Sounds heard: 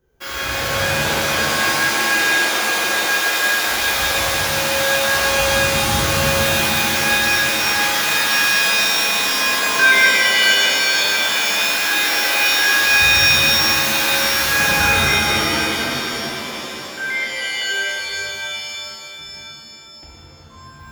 footsteps, phone ringing, vacuum cleaner